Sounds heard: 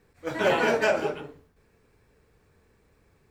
chuckle and chortle, laughter, human voice